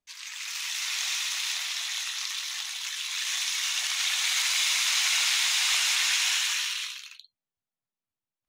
Rolling pebbles enhanced 4
These sounds are produced by the instrument called rainstick. It has little pebbles inside that produce some interesting slide noises when held upside down or inclined.
I hope they can help you in one of your projects.
recording, Indoor-recording, device, format, rainstick, instrument, smartphone, handheld, LG